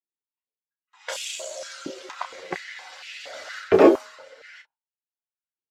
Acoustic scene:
kitchen